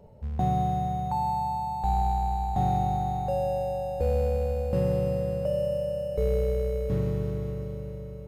Satie - Gymnopédie n°1
Extrait de Gymnopédie n°1 d'Erik Satie en 8-bit